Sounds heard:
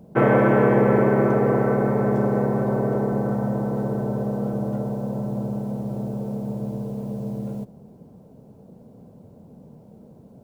gong, percussion, musical instrument, music